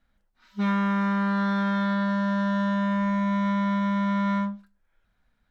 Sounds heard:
wind instrument and woodwind instrument, musical instrument, music